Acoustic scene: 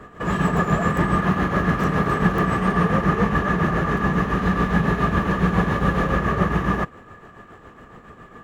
subway station